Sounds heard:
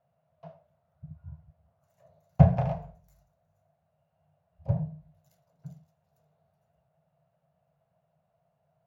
keychain, wardrobe drawer open close